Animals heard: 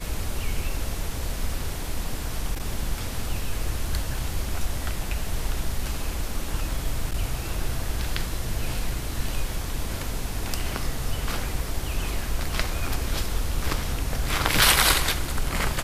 American Robin